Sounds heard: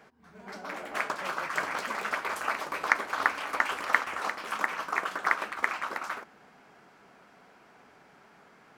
applause, human group actions